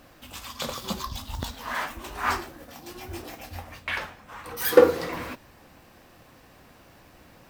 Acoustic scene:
restroom